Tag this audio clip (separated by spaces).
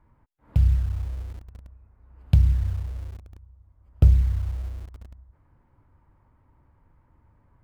raw-audio field-recording bashing metal bash no-edit hollow hit dark hitting scary foley